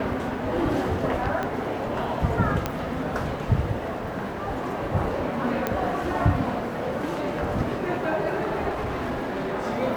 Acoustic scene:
crowded indoor